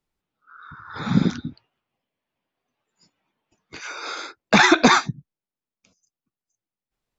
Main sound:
cough